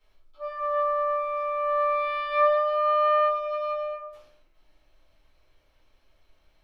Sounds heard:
wind instrument and woodwind instrument, musical instrument, music